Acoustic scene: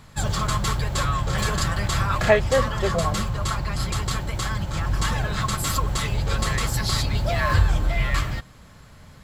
car